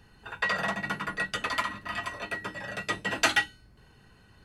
Metal rattle
rattle that could function as drawbridge
drawbridge, texture, metal, rattle, mechanics